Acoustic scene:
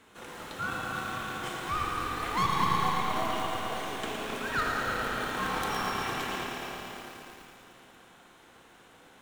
park